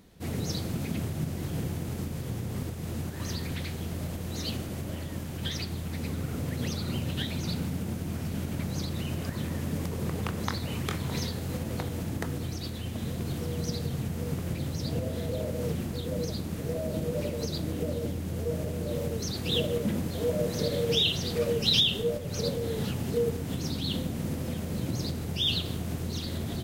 Arizona Air
Recorded south of Tucson birds sound of the desert. Recorded on a Zoom H2
spring, nature, desert, field-recording, birds